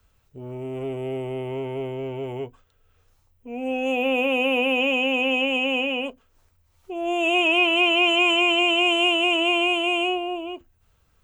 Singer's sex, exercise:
male, long tones